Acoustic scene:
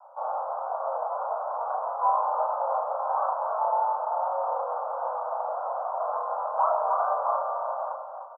cafe